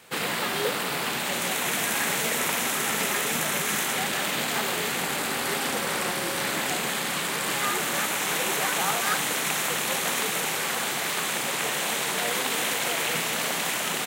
fountain with 10-12 jets. Binaural / una fuente con 10-12 chorros
city, water